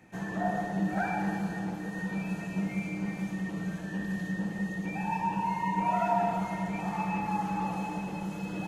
Musical - Native American Day of the Dead Celebtration with Pipes, Whip Cracks, Drums
Recording of a Day of the Dead celebration at the Museum of Native American History in Washington, D.C. (2014) Features drumming, flute playing, chanting, yelling / whooping, whip crack sounds. Drenched in natural reverb (recorded from top floor of a circular performance space with a stone ceiling), with lots of low-frequency rumble. Possible use: could be processed for horror ambience.